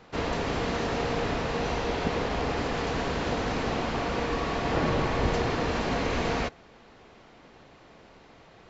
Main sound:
fan